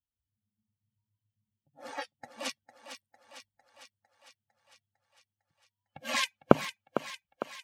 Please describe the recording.
cutting board 02
Scraping a large knife against a plastic cutting board (but it works as a wooden one as well). I recommend cutting the low end off
kitchen, salad